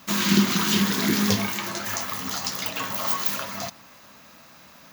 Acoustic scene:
restroom